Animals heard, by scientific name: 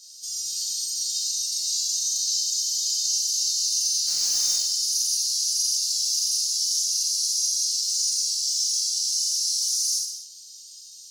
Hadoa duryi